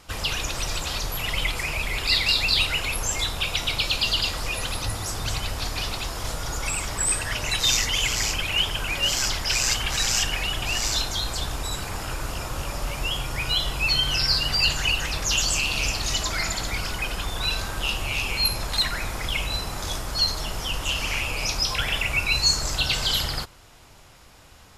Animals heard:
Black-backed Puffback